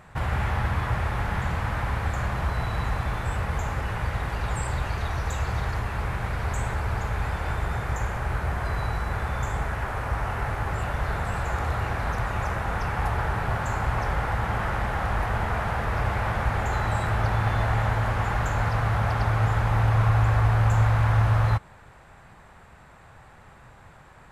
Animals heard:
Black-capped Chickadee, Northern Cardinal, Ovenbird, Swamp Sparrow